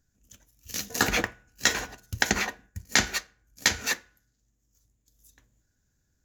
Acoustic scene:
kitchen